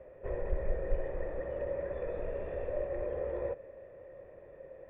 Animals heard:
Red-winged Blackbird, Song Sparrow